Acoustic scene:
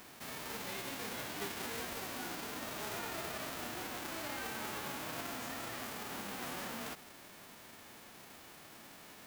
crowded indoor